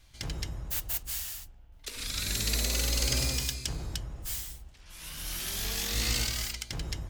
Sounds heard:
engine, mechanisms